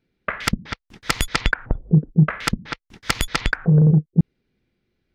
ClickerGroove 120bpm03 LoopCache AbstractPercussion
Abstract Percussion Loop made from field recorded found sounds
Abstract, Loop, Percussion